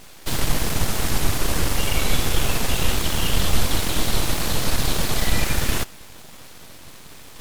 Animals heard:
Ovenbird, Scarlet Tanager, Wood Thrush